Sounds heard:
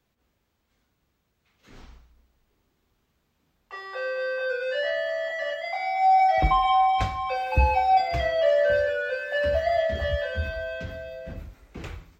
bell ringing, door open close, footsteps